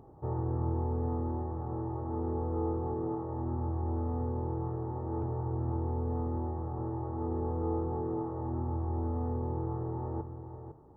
s piano fours pad loop
Should be almost seamless.
loop, pad, piano, synth